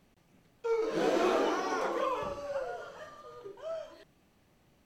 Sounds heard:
gasp, breathing, respiratory sounds